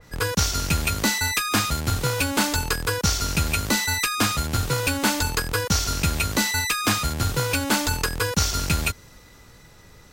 8bit drum
Used ableton to pay homage to the gameboy and made some 8 bit songs.
fun, game-music, decimated, retro, cartoon, mix, chiptune, chiptunes, 8-bit, chip, video-game, 8bit, vgm, arcade